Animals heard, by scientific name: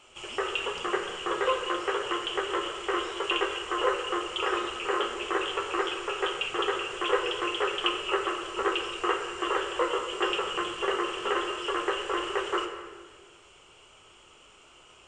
Boana faber, Physalaemus cuvieri, Sphaenorhynchus surdus